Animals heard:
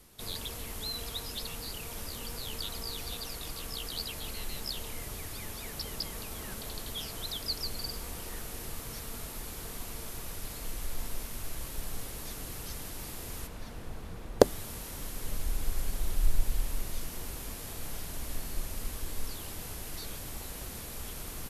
Eurasian Skylark, Hawaii Amakihi